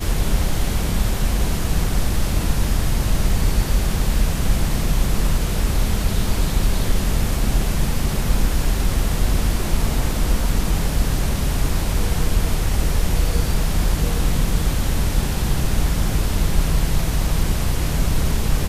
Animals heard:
Black-throated Green Warbler, Mourning Dove, Ovenbird